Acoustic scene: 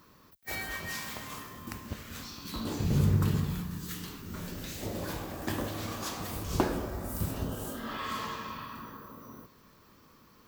elevator